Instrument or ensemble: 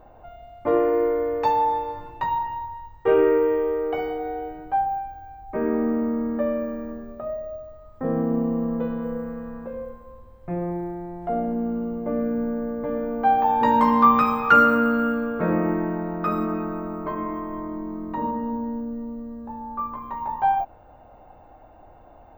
solo piano